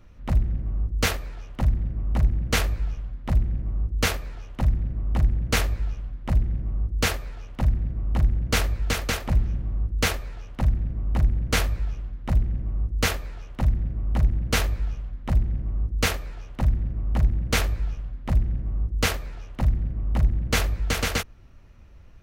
Area 51 Alien Drum Loop Bpm 80 - Nova Sound
51, 80, Alien, Area, Bpm, Dance, Drum, EDM, FX, House, Kick, Loop, Nova, NovaSound, Propellerheads, Sound, Space